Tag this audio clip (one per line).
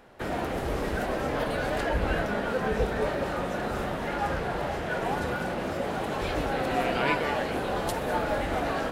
percussive
street
conversation
city
ambient
spanish
madrid
walking
voice